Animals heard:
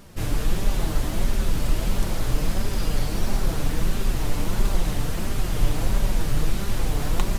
Black-throated Green Warbler, Red-eyed Vireo